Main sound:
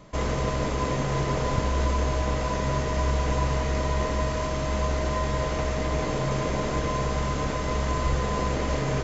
fan